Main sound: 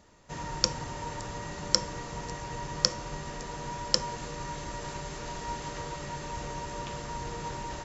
valve